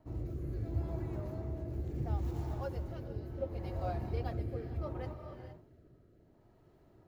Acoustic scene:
car